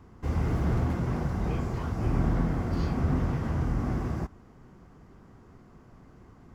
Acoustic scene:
subway